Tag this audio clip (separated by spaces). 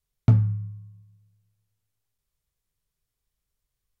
African drums